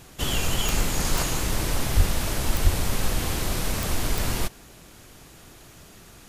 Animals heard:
Black-and-white Warbler, Veery